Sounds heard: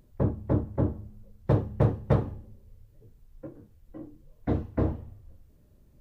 hammer, tools